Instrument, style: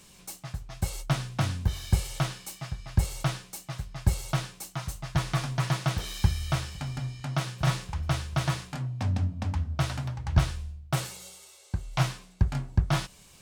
drum kit, jazz